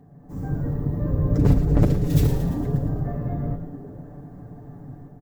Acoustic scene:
car